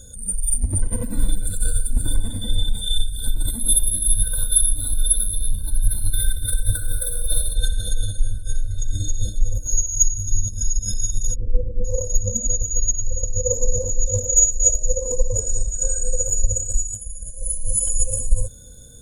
tonal drone with frequencies above the hearing range
this was created with reaktor 6, nested inside vcvrack (via the "host" module) run through various effects in vcv rack. i recommend that, in your daw of choice: pitch this down a couple octaves while running this through a frequency analyzer. watch how many notes and tones emerge into the range of hearing. you might need a high shelf eq on this as well as a slight high pass filter.
several use cases for this sound: in the background of a sci-fi video game. on your next ambient dark drone top 40 hit single. run through effects like granulators, pitch shifters and spectral distortions to make a crazy sound design sculpture.
drone, tones, experimental, vcvrack, ambient, soundscape, high-resolution, supersonic, hd, reaktor